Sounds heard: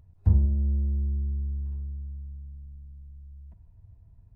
bowed string instrument, musical instrument, music